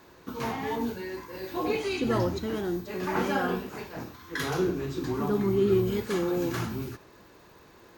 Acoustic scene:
restaurant